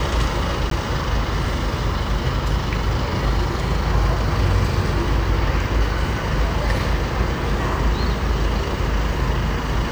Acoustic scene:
residential area